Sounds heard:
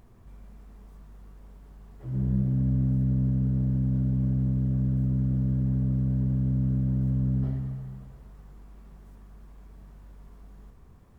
organ, keyboard (musical), musical instrument, music